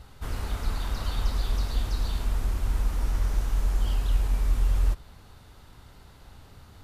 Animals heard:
Ovenbird, Red-eyed Vireo